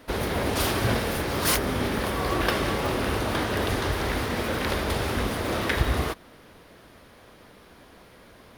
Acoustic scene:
subway station